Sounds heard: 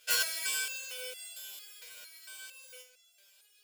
hi-hat, cymbal, percussion, musical instrument, music